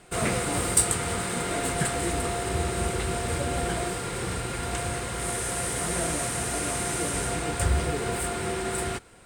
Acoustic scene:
subway